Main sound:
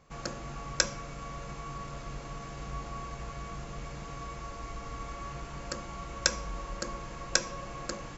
valve